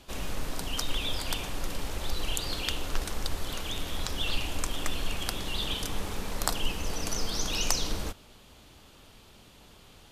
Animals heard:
Chestnut-sided Warbler, Red-eyed Vireo